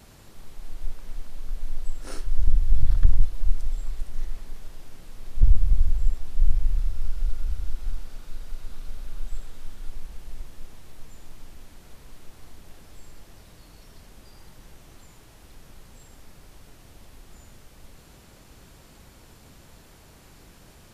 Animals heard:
Brown Creeper, Winter Wren